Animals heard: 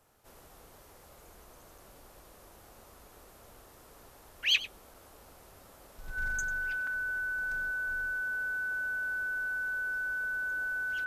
American Robin, White-crowned Sparrow